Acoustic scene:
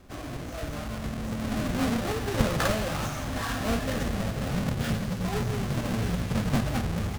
restaurant